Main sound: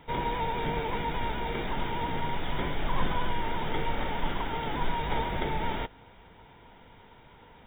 mosquito